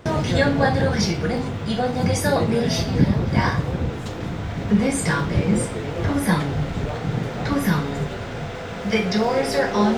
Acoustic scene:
subway